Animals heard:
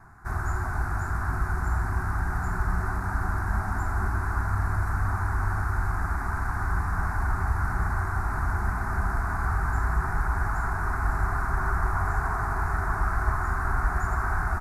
Black-capped Chickadee